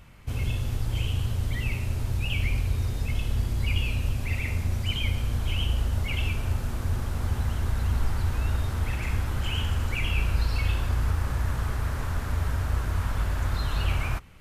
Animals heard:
American Robin, Red-eyed Vireo